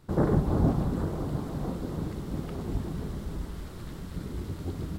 Huge thunder was recorded on 30th-31st of July, nighttime in a thunderstorm occured in Pécel, Hungary. The file was recorded by my MP3 player.
lightning, storm, rainstorm, thunder, thunderstorm, field-recording